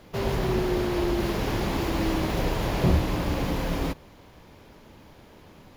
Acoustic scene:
bus